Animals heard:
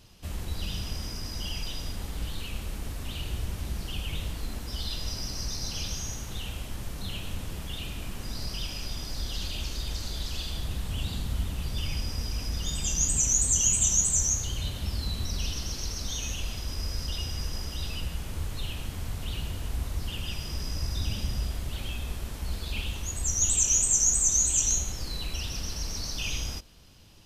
Black-and-white Warbler, Black-throated Blue Warbler, Dark-eyed Junco, Ovenbird, Red-eyed Vireo